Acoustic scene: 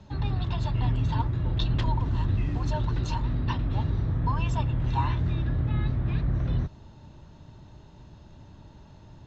car